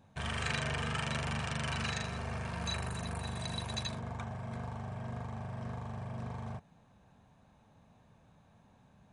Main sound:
power saw